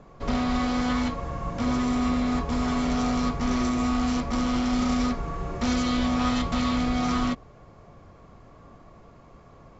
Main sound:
slide rail